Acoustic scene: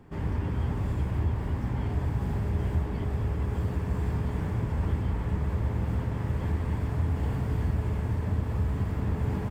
bus